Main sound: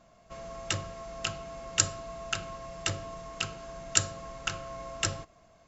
valve